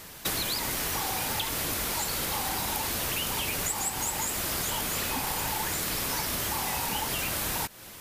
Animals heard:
Red-cheeked Cordonbleu, Ring-necked Dove